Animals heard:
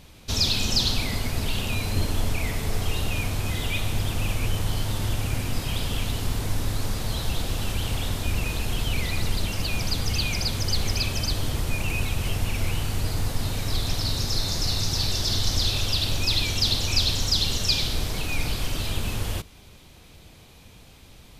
American Robin, Eastern Wood pewee, Ovenbird, Red-eyed Vireo